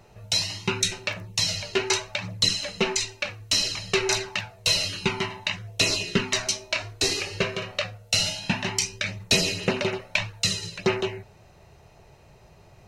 So, this file, the two to follow, are just me beating on a snare drum
and some other percussion stuff. The beats are stupid, but they're
really just meant to be sample sources.
diy, drum, homemade, sounds